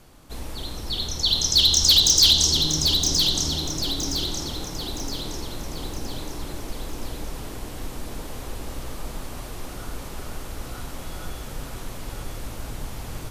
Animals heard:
American Crow, Black-capped Chickadee, Ovenbird